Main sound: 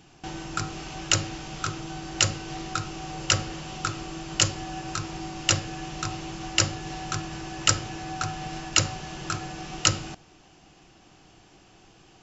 valve